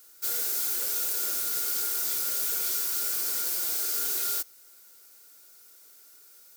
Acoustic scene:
restroom